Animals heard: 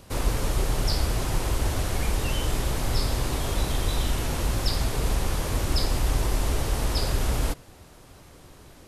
Eastern Phoebe